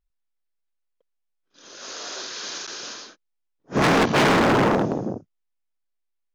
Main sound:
sigh